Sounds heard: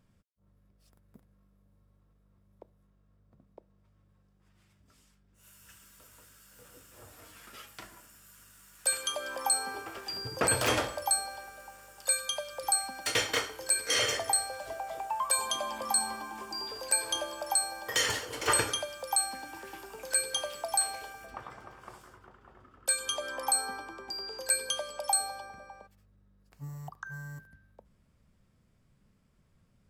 cutlery dishes, phone ringing, running water